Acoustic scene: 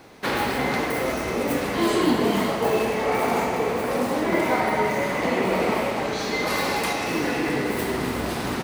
subway station